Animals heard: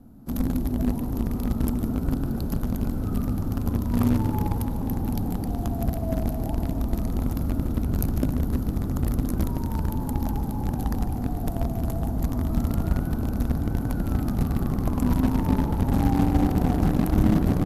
Black-capped Chickadee